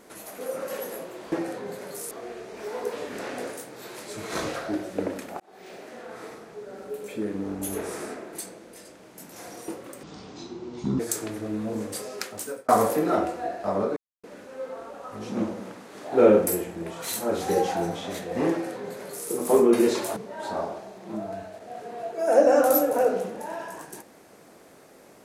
funduk washing cooking and trading medina marrakesh
This recording was made in Medina, Marrakesh in February 2014.
Binaural Microphone recording.
cooking, washing, Marrakesh, Medina, trading, Funduk